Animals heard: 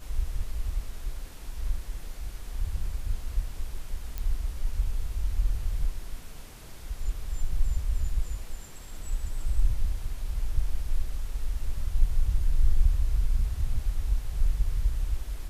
Golden-crowned Kinglet